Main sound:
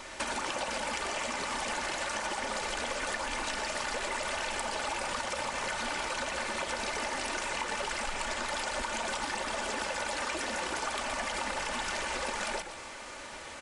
stream or river